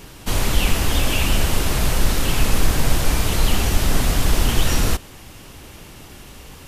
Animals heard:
Red-eyed Vireo, Scarlet Tanager